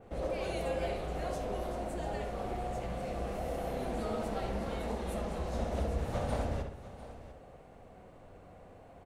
metro subway Taiwan
at beside the door
metro, door, noise, subway